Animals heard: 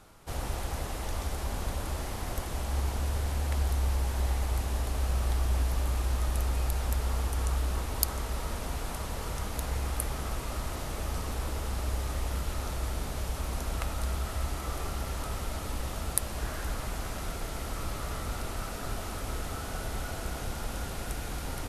Canada Goose